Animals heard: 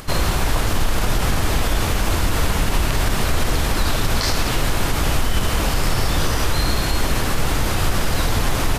Black-throated Green Warbler